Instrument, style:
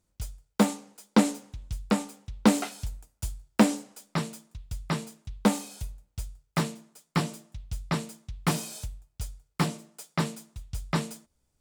drum kit, funk